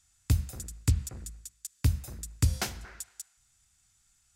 Drumloop 04 78bpm
Roots onedrop Jungle Reggae Rasta
Jungle, Roots